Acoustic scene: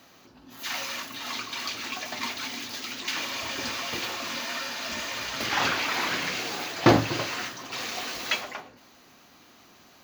kitchen